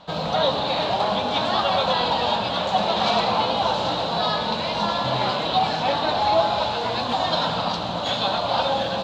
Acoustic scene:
cafe